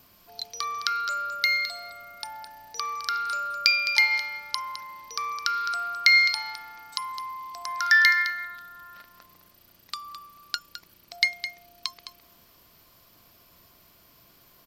creepy music box
I used Audacity to record this sound with no editing. I used Turtle Beaches x12 to record. The sound was from an old antique wind-up toy mechanism (Music box) that was made in Japan. I covered the metal with my finger to change tone of the song. The song played on the music box was called "Close To You". reminds me The Simpsons Movie.